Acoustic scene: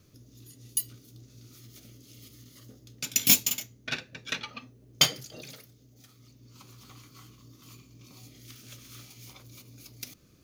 kitchen